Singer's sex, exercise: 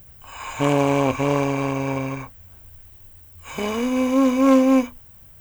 male, long tones